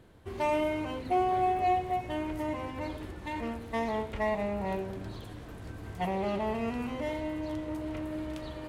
One saxophone player playing Jazz in a streets of Mexico city
player, Saxophoner, Streets